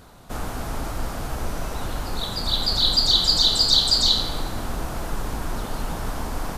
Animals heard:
Black-throated Green Warbler, Ovenbird